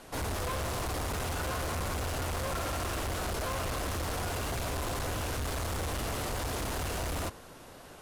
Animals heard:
Canada Goose